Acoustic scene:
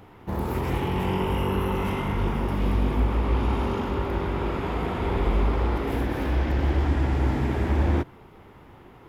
street